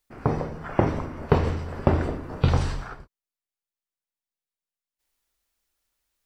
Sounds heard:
walk and footsteps